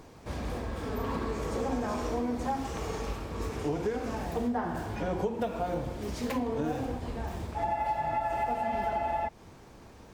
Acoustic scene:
subway station